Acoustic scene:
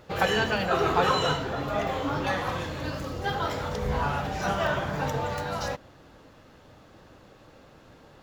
crowded indoor